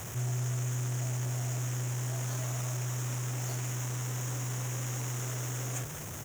Temple Bell, Valley of the Temples
The bronze temple bell of the Byodo-in Temple in the Valley of the Temples Cemetery just outside Kaneohe, Hawaii. The bell was cast in Japan and had been installed in a free standing bell tower, as is customary in Japan, and can be rung by anyone who passes by. It's timbre and sound reminded me very much of the bronze bell in Hiroshima called the Peace Bell, which is in a tower directly across the river from the Technical School ruins.
bell, bronze, byodo-in, field, honolulu, kaneohe, oahu, recording, temple, temples, valley